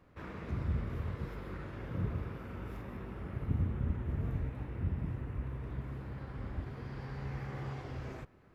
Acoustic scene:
street